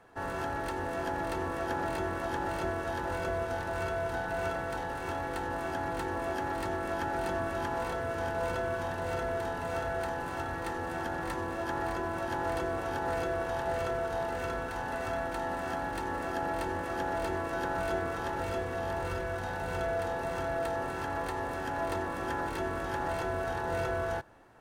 Granular Guitar
Granular processed guitar noise.
Noise, Experimental, Ambient